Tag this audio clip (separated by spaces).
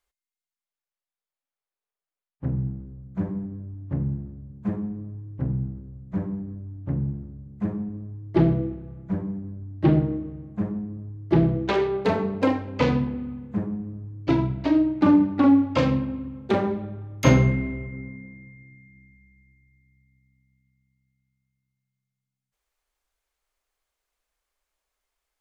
music short glockenspiel strings sneaky cartoon plucked Pizzicato song mischief mischievous